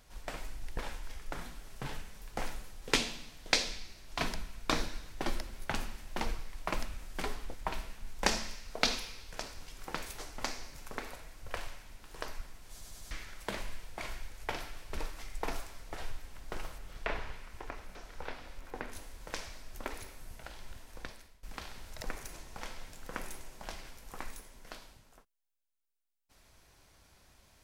This is a percussive sound produced when down stairs. This sound was recorded in the library of UPF.
down, campus-upf, UPF-CS13, downstairs